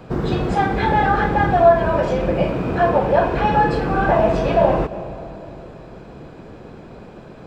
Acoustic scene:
subway